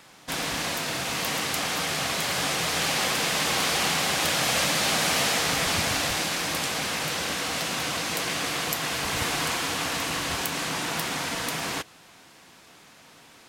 Recording of wind and rain in a storm in south UK, 28th Oct 2013. Wind can be heard blowing through nearby woods and leaves rustling. Dripping of rain from the eves of the house. Mostly white noise hissing with volume rising and falling. Recorded using a Canon D550 out the window/door. The files were edited to remove wind when it directly blows on the microphone.